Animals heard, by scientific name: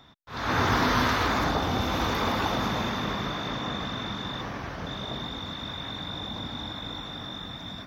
Oecanthus dulcisonans